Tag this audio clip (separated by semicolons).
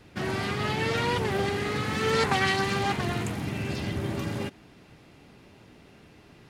Atmosphere; Bikes; Drive; Field-Recording; Outdoors; Race; Racing; Sport